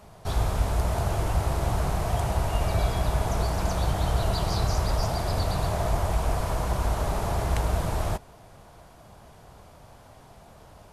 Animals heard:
American Goldfinch, Wood Thrush